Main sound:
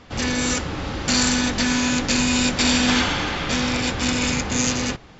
slide rail